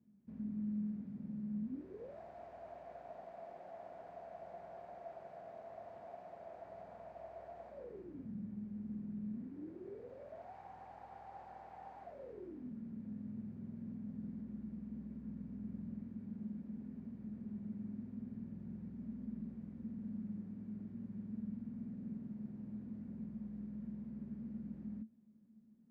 speed boat outboard motor medium gear down and shut off
boat, shut, off, gear, medium, speed, slow, outboard, down, motor